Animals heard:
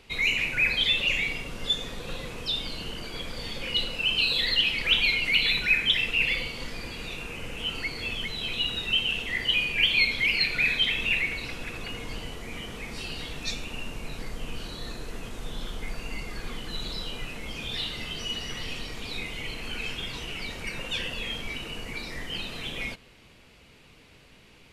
Hawaii Amakihi, Red-billed Leiothrix